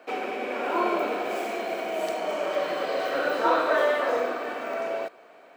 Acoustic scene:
subway station